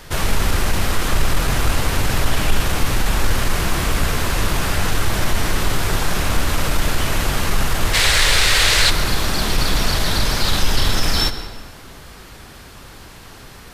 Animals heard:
Black-throated Green Warbler, Ovenbird